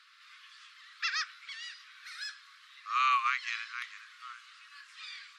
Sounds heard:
gull and seagull, bird, wild animals, animal